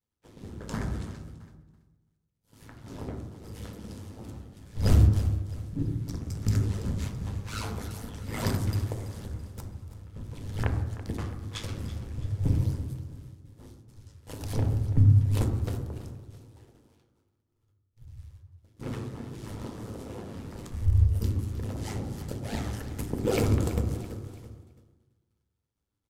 secuencia de hacer la maleta. make the suitcase secuence
clothes, maleta, meter, metiendo, ropa, secuencia, suitcase